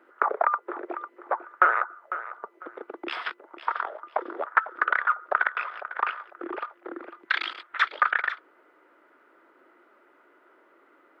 sounds with my mouth like an alien after the edition with Logic